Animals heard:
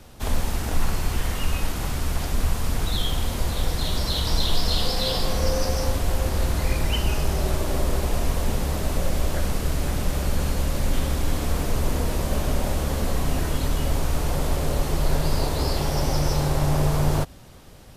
Blue-headed Vireo, Northern Parula, Ovenbird, Red-eyed Vireo, Swainson's Thrush